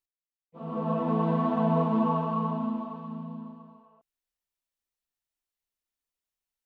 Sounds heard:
singing, musical instrument, human voice, music